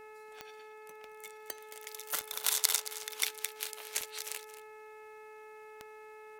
cutting croissant ST
crunchy sound of a knife cutting a croissant on a china plate
croissant, crunchy, h4n, zoom